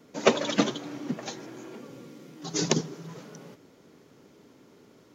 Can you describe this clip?
A copier copying paper.
Foley, Sound, Copier, Copying, Paper